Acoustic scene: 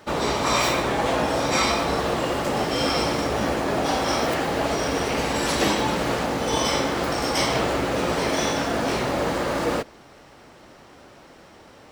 restaurant